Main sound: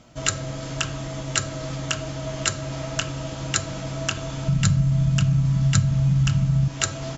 valve